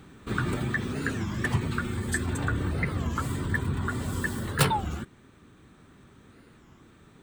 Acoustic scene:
car